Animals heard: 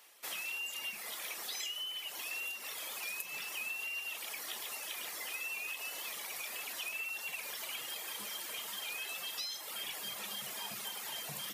Blue-naped Mousebird, Gray-backed Camaroptera